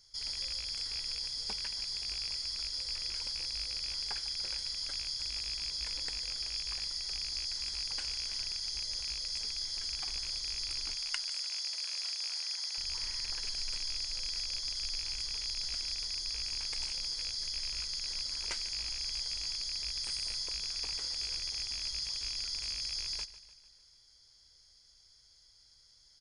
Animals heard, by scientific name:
Boana albopunctata